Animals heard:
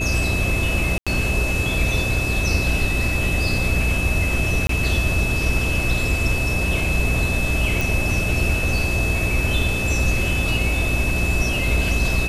Eastern Kingbird, Gray Catbird